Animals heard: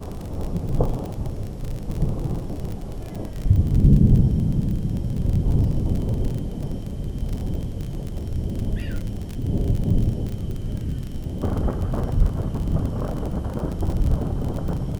Long-tailed Manakin